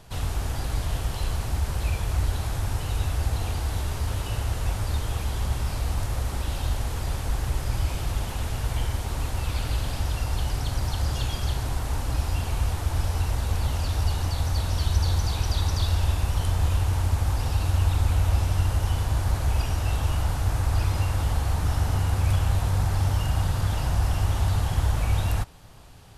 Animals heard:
Ovenbird, Red-eyed Vireo